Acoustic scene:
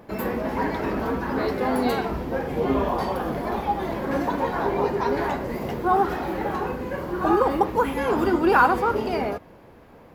crowded indoor